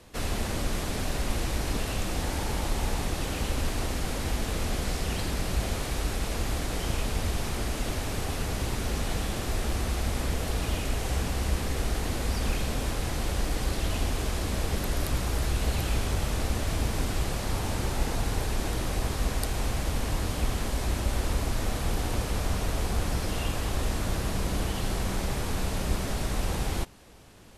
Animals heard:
Red-eyed Vireo